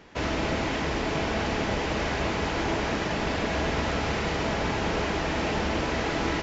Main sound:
fan